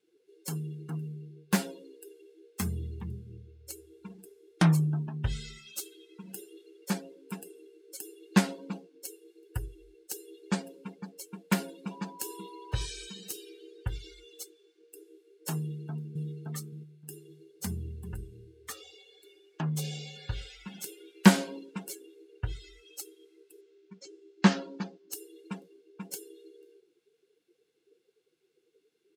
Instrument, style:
drum kit, jazz